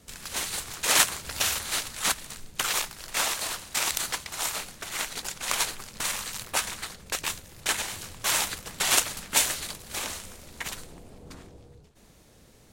steps on leaf 16
Recorded on March in Madrid close to Jarama river.
Recorded with a Rode NT4 on a SoundDevices 702.